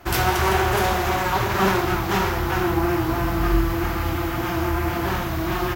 Fly in a bathroom // Kärpänen kylpyhuoneessa
Fly flying in an echoing room, sometimes hitting the wall. Air conditing hums.
Kärpänen lentelee kaikuvassa huoneessa, osuu välillä seinään. Ilmastoinnin huminaa.
Paikka/Place: Suomi / Finland / Nummela
Aika/Date: 30.08.2003